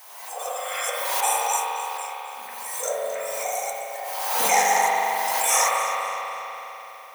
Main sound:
throat clearing